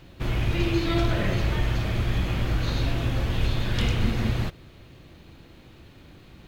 Academic Hall Atmosphere
The sound of a not-so-busy academic hall.
academic, atmosphere, hall, sound, wild